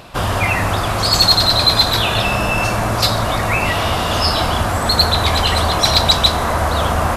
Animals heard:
Gray Catbird, Red-eyed Vireo, Red-winged Blackbird